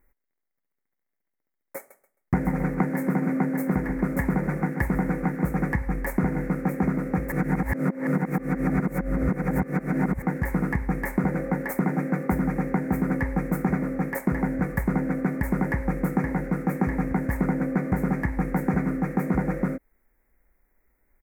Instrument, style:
drum kit, latin